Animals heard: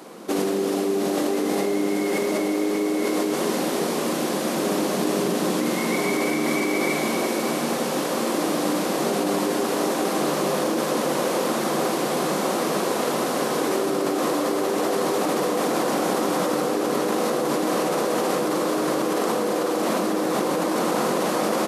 Pileated Woodpecker